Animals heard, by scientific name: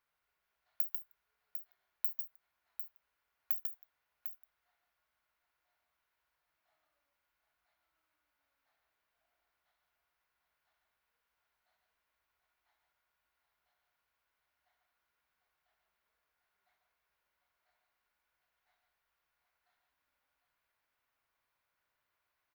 Isophya lemnotica